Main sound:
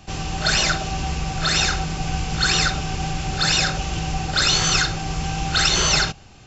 slide rail